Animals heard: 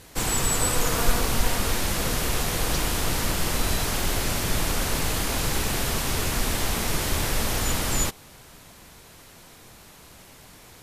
Golden-crowned Kinglet